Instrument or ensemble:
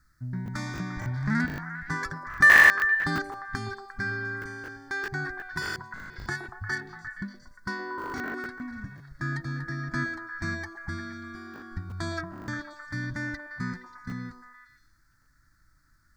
acoustic guitar